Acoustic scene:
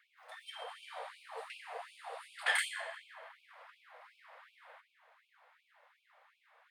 elevator